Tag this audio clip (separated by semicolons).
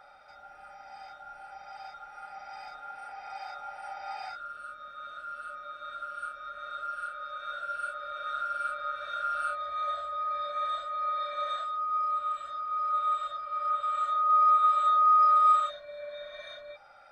CHIMES; DISTORTED; EVIL; HORROR; NIGHTMARE; SUSPENSE; TERROR